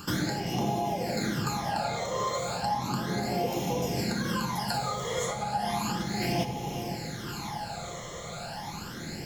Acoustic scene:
crowded indoor